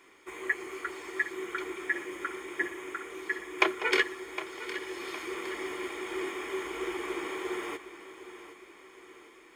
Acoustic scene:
car